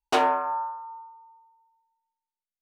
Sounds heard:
snare drum, drum, percussion, musical instrument, music